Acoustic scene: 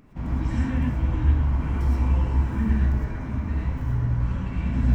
bus